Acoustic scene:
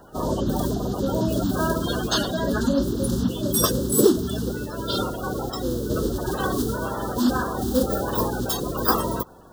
restaurant